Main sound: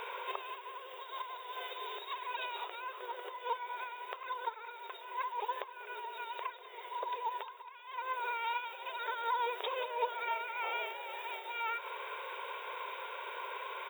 mosquito